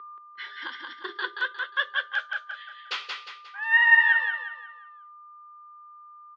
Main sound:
laughter